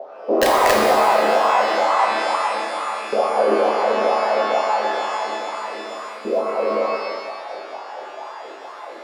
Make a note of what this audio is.
huge gong sound in studio